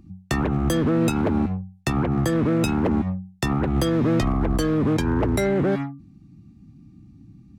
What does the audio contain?
Wicked Guitar
A Good Bass Guitar Sound,With an Abstract sound.